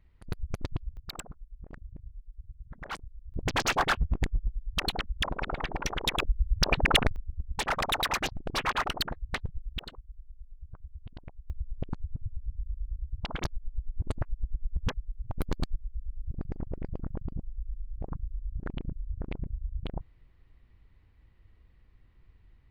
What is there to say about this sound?
This sound is a really slippery one. It consists of two saw tooth waveforms set in different pulse lengths, the audio out is then fed straight into the filter section of the subtractor. LFO 1 controls the filter as well. Another subtractor uses it's LFO to control the FM amount on Subtractor 1.